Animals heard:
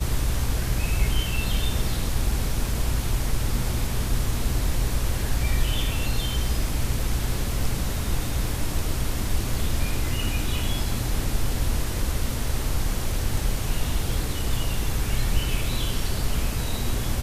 Swainson's Thrush, Unknown